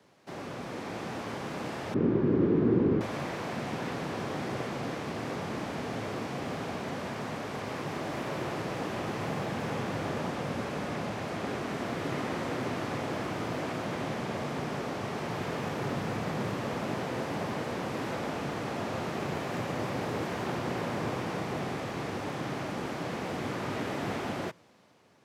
waves beach medium5 from balcony or heavy tropical storm
waves beach medium from balcony or heavy tropical storm
medium, storm, tropical, balcony, beach, waves